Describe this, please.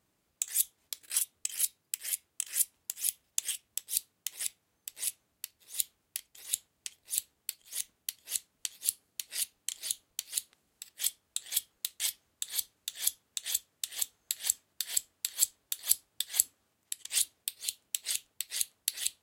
Knife Sharpening
Recoreded with Zoom H6 XY Mic. Edited in Pro Tools.
A knife is being sharpened.
knife, sharpen, sharpening, blade